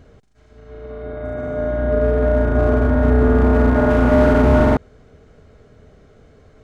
aura metal
I hit my metal space-heater and recorded its resonance, then I reverbed it until it became this weird sound that I don't know how to describe besides it being an aura.